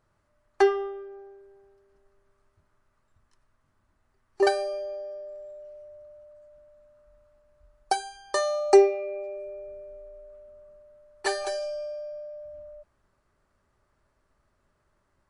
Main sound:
guitar